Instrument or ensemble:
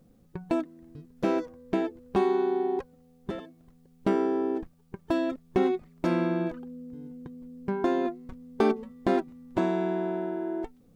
acoustic guitar